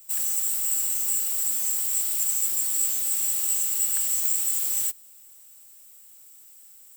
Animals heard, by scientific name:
Helicocercus triguttatus